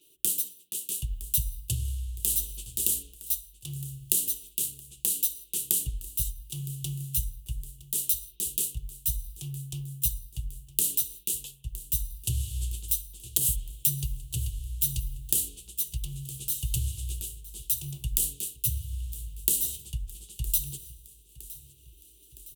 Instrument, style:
drum kit, jazz